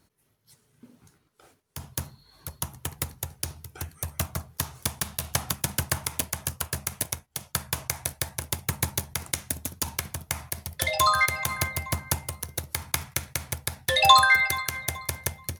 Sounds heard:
keyboard typing, phone ringing